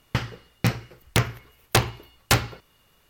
santos balon 2.5Seg 3
ball, Bouncing